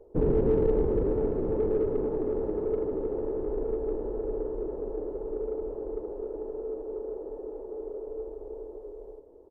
A distant horn calls out over a deep blast. A low boom - part of my Strange and Sci-fi pack which aims to provide sounds for use as backgrounds to music, film, animation, or even games.
ambience, atmosphere, blast, boom, cinematic, city, dark, drum, electro, music, percussion, processed, rumble, sci-fi, space, synth